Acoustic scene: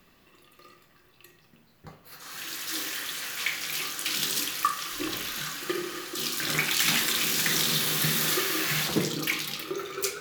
restroom